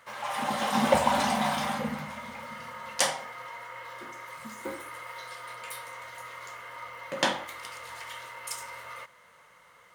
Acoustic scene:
restroom